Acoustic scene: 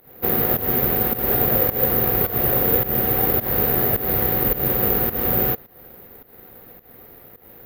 subway station